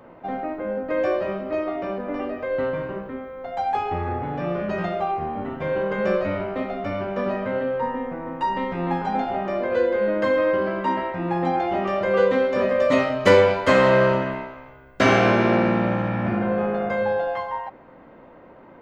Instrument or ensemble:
solo piano